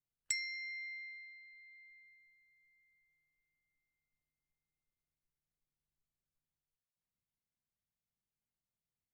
Hand Bells, High-C, Single
A single hand bell strike of the note High-C.
An example of how you might credit is by putting this in the description/credits:
The sound was recorded using a "H1 Zoom V2 recorder" on 15th March 2016.
bells, instrument, percussion, single